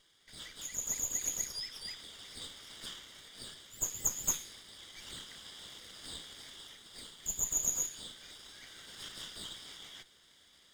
high-pitched call from a bird I couldn't see. Sennheiser MH60 + MKH30 into Shure FP24 preamp, Edirol r09 recorder. Decoded to mid-side stereo with free Voxengo VST plugin
ambiance, birds, countryside, field-recording, nature, south-spain, spring